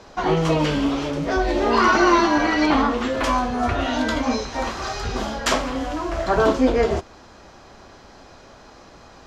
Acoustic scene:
crowded indoor